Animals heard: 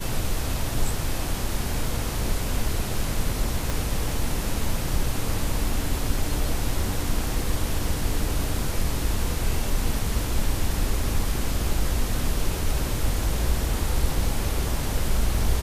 Red-breasted Nuthatch, Yellow-rumped Warbler